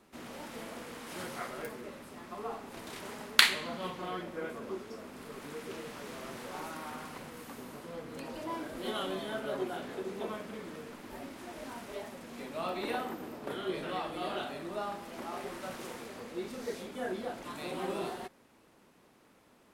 Port Bar
This sound was recorded in front of the bar of the port of Gandia's Beach. We can hear fishermen and people talking, with sound of the waves at the back.
waves, talking